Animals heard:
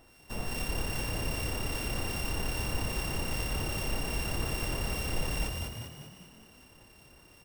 Blackburnian Warbler